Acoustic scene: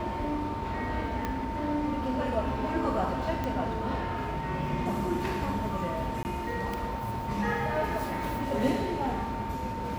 cafe